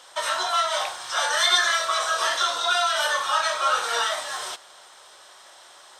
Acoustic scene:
crowded indoor